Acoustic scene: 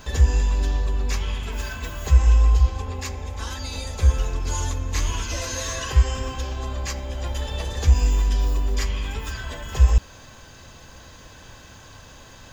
car